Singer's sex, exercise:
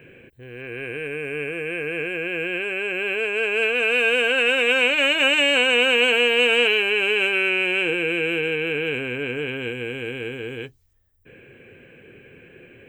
male, scales